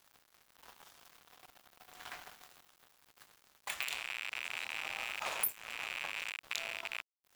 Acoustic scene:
elevator